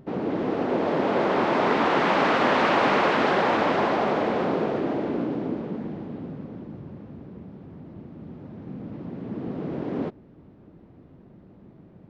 Synthesized Ocean Waves / Wind
I synthesized this by making white noise, then applying a bandpass filter, and finally applying a wah-wah filter thing at a very low freq. in audacity.